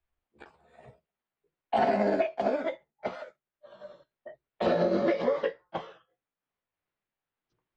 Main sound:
cough